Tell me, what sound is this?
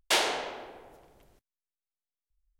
Capricorn IR #1
A couple of Impulse Responses from the Capricorn Caves in Central Queensland, Australia, nice for anything
Australian-Caves, Cave-Acoustic, Cave-Impulse-Response